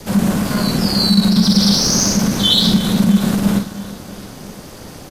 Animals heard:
Black-throated Blue Warbler, Blue-headed Vireo